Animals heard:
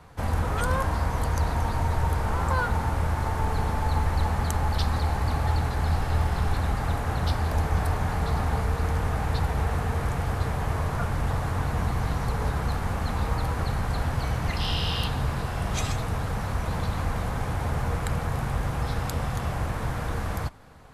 American Goldfinch, Canada Goose, Common Grackle, Northern Cardinal, Red-winged Blackbird